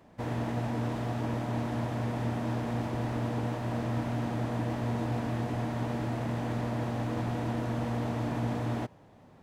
Household Air Conditioner Window Mounted 02
Household Air Conditioner Window Mounted
Conditioner, Household, Mounted, Window